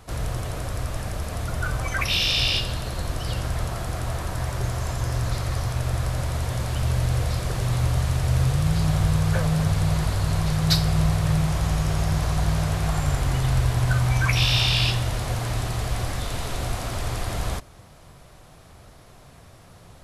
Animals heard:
Red-winged Blackbird